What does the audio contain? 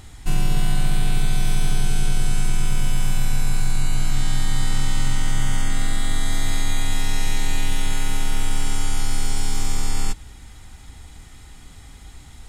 Water Splash Object 02 extreme time stretch
This is how a water splash would sound like, if individual details would be greatly elongated.
inharmonic, liquid, max, msp, sfx, slowed, splash, stretched, time-stretch, water